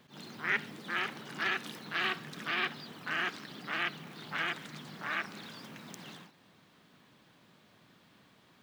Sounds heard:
bird, wild animals, animal